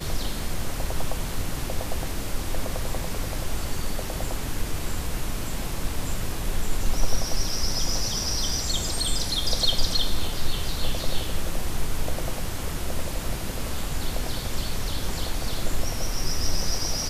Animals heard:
Blackburnian Warbler, Ovenbird, Yellow-bellied Sapsucker